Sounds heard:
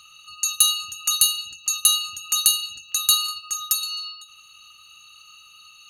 bell